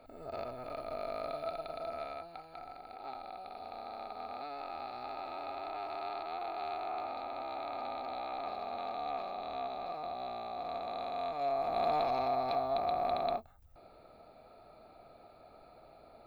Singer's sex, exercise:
male, scales